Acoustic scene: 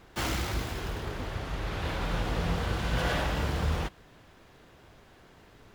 street